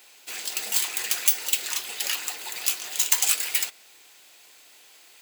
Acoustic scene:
kitchen